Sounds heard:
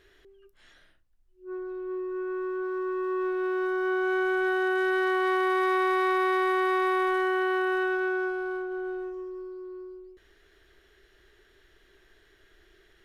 wind instrument and woodwind instrument, musical instrument, music